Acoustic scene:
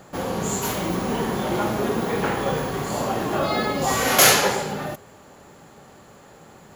cafe